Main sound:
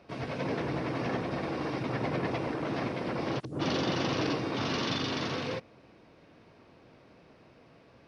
jackhammer